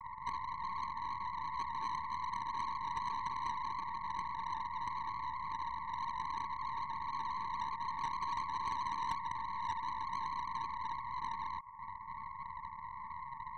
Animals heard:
American Crow, Black-capped Chickadee, Ovenbird, Red-eyed Vireo, Veery